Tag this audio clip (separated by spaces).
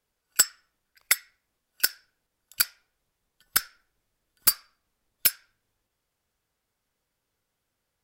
lighter closed lid zippo metal